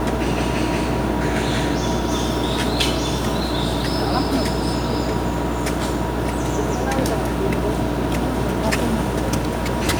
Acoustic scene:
park